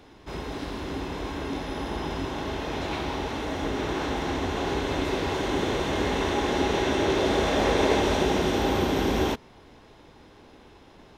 metro entering the station
metro train comes to station
..recorded with 2 Sennheiser MD 441 mics